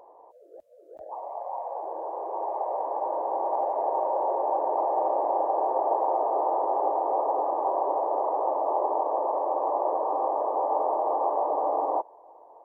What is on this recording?
Sound made with the AlienSpaceWeaver vst
effects: reverb, delay, echo